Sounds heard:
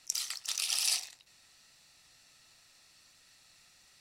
rattle, rattle (instrument), percussion, musical instrument, music